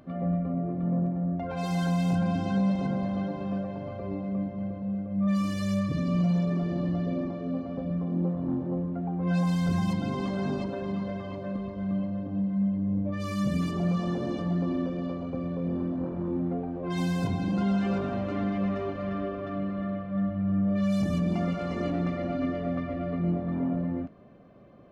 Uplifting ambient session, made in Ableton with several Sylenth VST's.